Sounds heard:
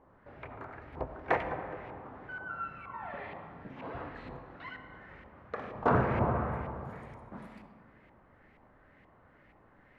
slam, door, domestic sounds and home sounds